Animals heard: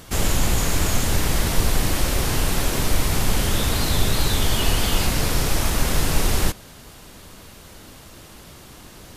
Black-and-white Warbler, Veery